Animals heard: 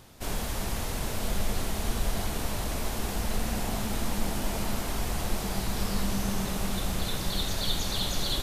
Black-throated Blue Warbler, Ovenbird